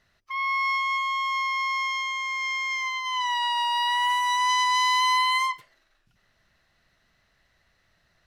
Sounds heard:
wind instrument and woodwind instrument, musical instrument, music